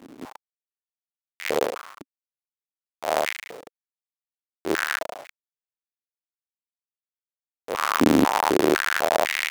SYnth NoisesAK
Even MORE SYnthetic sounds! Totally FREE!
amSynth, Sine generator and several Ladspa, LV2 filters used.
Hope you enjoy the audio clips.
Thanks
Factory, Machine, Machinery, Sci-Fi, Strange, Synthetic, Weird